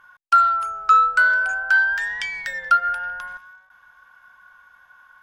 JITB Part 1 short bendy 3528ms
Pitch-bended first part of pop goes the weasel, I used this in my pneumatic jack-in-the-box halloween prop.
pop-goes-the-weasel, jack-in-the-box, halloween